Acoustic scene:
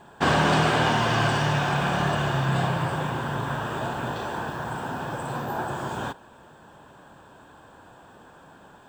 residential area